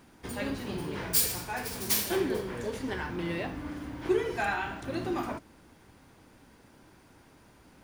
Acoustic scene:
restaurant